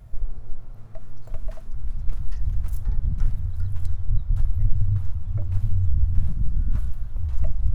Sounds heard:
walk and footsteps